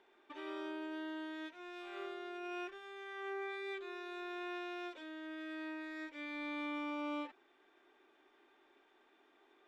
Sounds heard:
bowed string instrument, musical instrument, music